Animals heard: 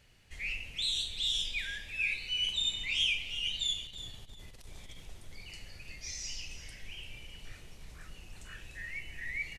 Apapane, Chinese Hwamei, Hawaii Amakihi, Red-billed Leiothrix